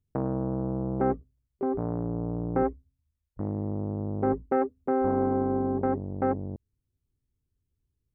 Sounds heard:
piano, keyboard (musical), musical instrument, music